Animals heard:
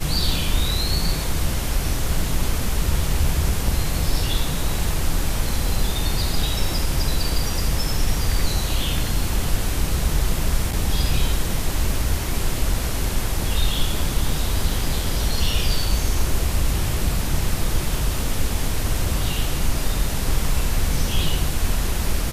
Black-throated Green Warbler, Eastern Wood pewee, Ovenbird, Red-eyed Vireo, Winter Wren